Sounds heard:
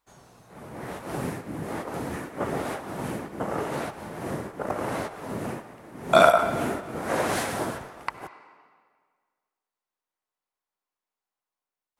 burping and eructation